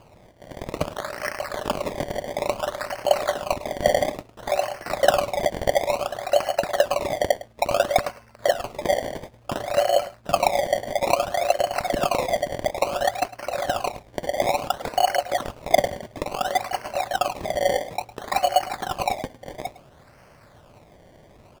Slow Trickle into Container FF347
Liquid trickling into container with liquid, less consistent pouring, louder